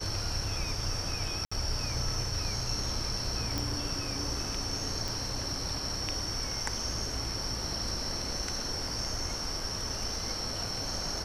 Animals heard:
Brown Jay